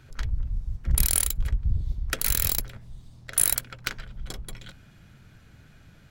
A rachet on a bolt on a car engine. Outdoors. Recorded on Zoom H2